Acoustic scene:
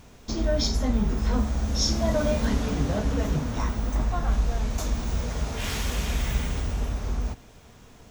bus